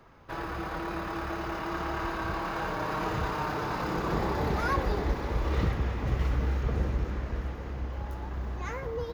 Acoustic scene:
residential area